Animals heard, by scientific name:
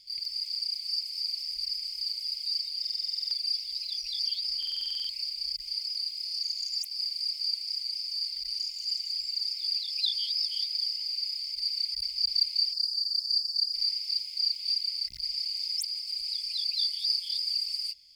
Gryllus campestris